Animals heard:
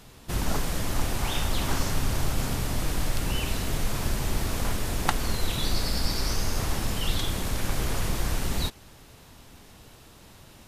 Black-throated Blue Warbler, Blue-headed Vireo